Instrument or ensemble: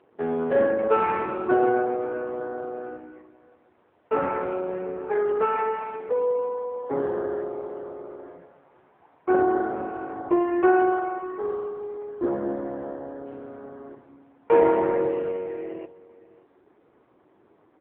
solo piano